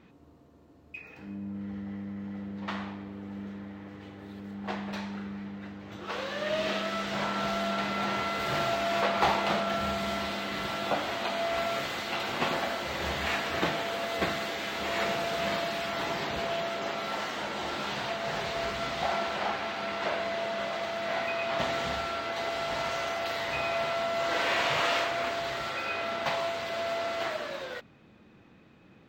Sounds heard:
microwave, vacuum cleaner